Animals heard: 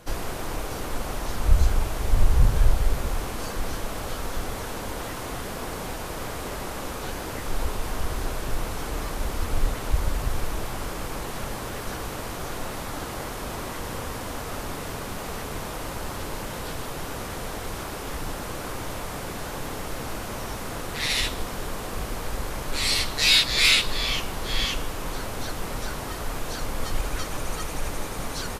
Steller's Jay